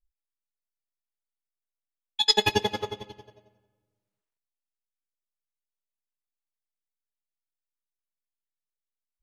Electronic pulse/pick-up sound for games
computer, electronic, game, pulse